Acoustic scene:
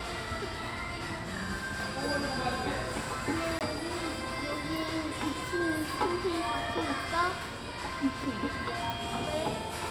cafe